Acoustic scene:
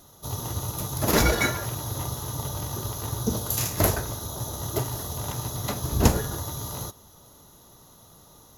kitchen